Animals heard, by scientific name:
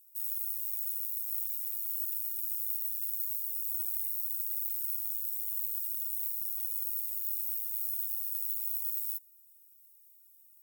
Roeseliana roeselii